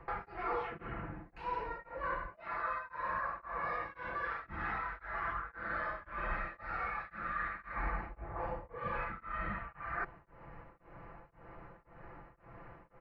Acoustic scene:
crowded indoor